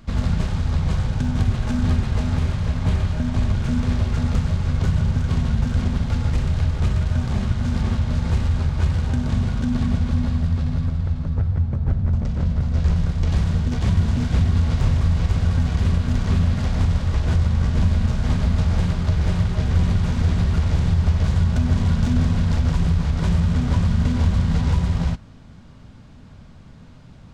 Caution headphone wearers. This is a big sound with lots of reverb that adds syncopation. Has a variety of changing rhythms and a totally human sound because the drum loops are made from keyboard midis processed through the daw's virtual synth. Hope you enjoy it.